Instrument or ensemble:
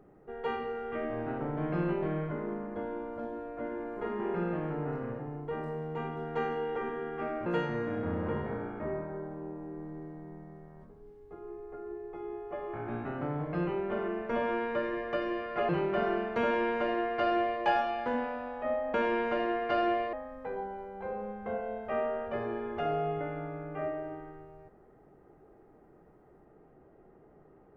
solo piano